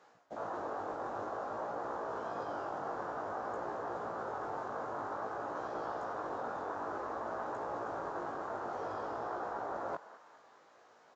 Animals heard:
Gray Catbird